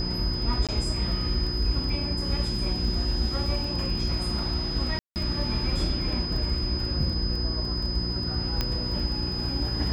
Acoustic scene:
subway